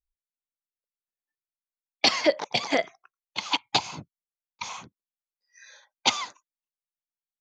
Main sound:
cough